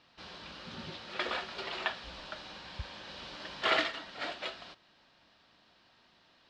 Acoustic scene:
kitchen